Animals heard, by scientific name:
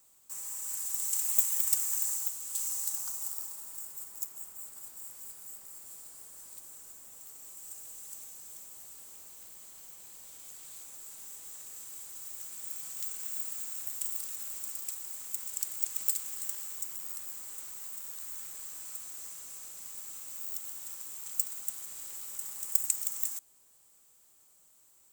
Roeseliana roeselii